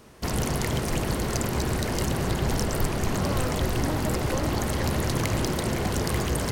02 font home mort
close recording of water flowing in a small river.
fountain, water